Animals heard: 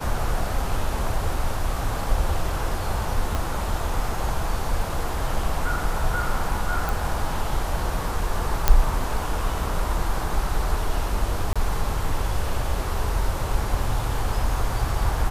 American Crow